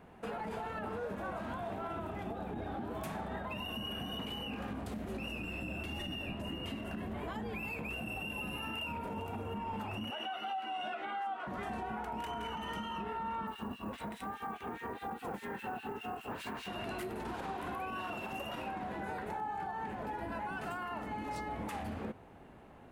Protests in Chile 2019 Group of protesters throwing stones at the police